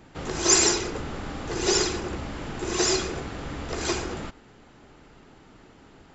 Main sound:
slide rail